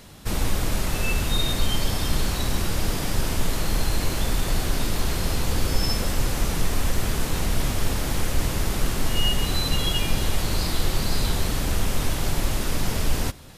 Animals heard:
Common Yellowthroat, Hermit Thrush, Winter Wren